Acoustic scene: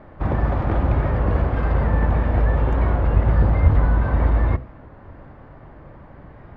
street